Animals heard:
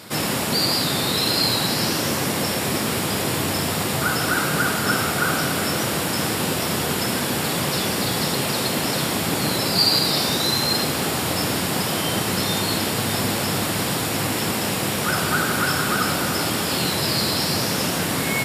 American Crow, Black-throated Blue Warbler, Eastern Wood pewee, Hermit Thrush, Ovenbird